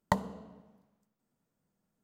Recordings of different percussive sounds from abandoned small wave power plant. Tascam DR-100.
fx, field-recording, plastic, percussion